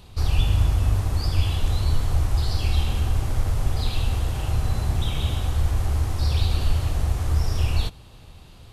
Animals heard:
Black-capped Chickadee, Red-eyed Vireo